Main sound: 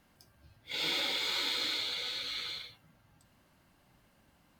sniff